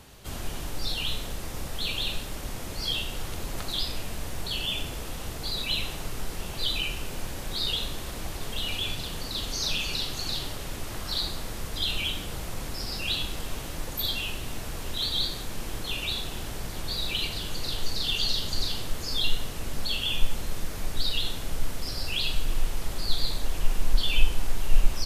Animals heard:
Ovenbird, Red-eyed Vireo